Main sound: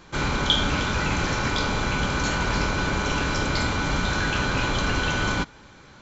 pump